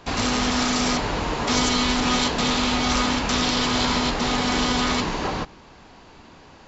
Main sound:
slide rail